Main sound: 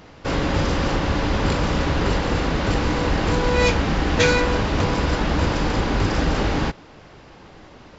slide rail